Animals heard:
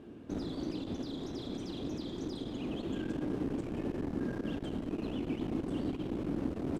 Blue Jay, Eastern Wood pewee, Ovenbird, Red-eyed Vireo